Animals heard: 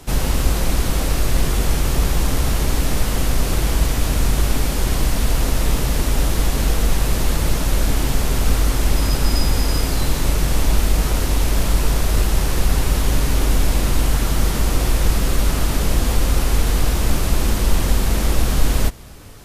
Black-throated Green Warbler